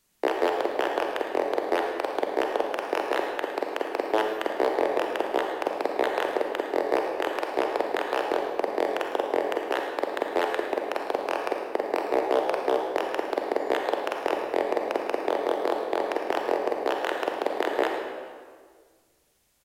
bogo sort
Sound demonstration of the Slow Sort algorithm with an array of 100 components.